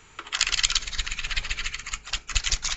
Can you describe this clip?
This sound is just a stylo rubbing against a wall,but im gonna improve it with FL studio 8 but just for now, i upload this